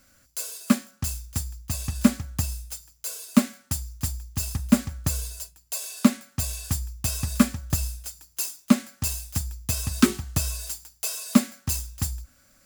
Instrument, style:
drum kit, hiphop